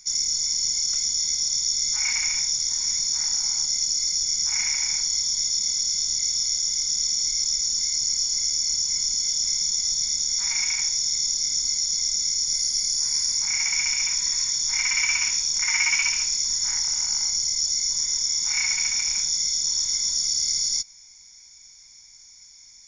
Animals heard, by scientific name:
Boana albopunctata